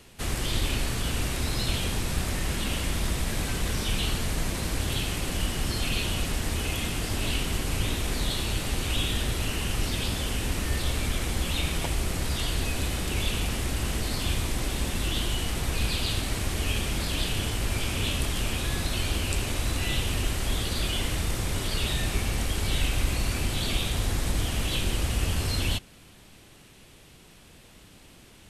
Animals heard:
Red-eyed Vireo, Scarlet Tanager